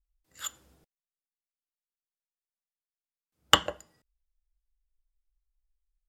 Pickup and put down Mug on a dish
Foley I recorded of a mug that was on top of a dish. The sound is the picking up and putting back down the mug.
dish, pickup